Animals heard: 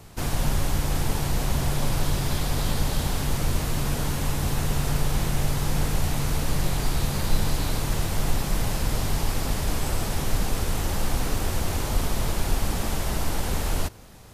Ovenbird